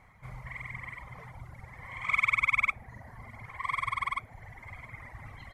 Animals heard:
American Robin